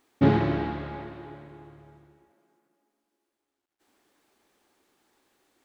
A lot of effort and time goes into making these sounds.
A string hit you might hear during a dramatic moment in a movie, show or video game. Or a radio play? Or a podcast? YOU DECIDE!
Produced with Garageband.